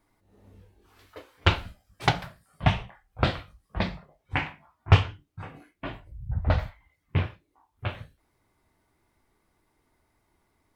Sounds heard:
footsteps